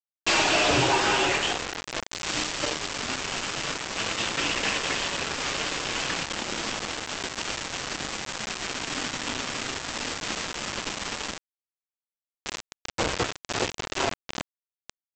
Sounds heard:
door open close, running water, toilet flushing